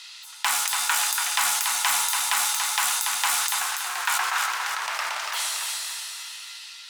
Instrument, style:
drum kit, punk